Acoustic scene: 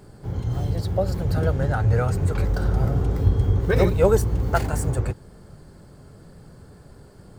car